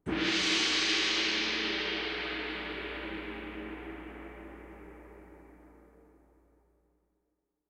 ⇢ GREAT Fx Gong 1
Fx Gong. Processed in Lmms by applying effects.
cinematic-gong, gong, gong-cinematic, gong-fx, gong-sfx, gong-temple, shaman, temple-gong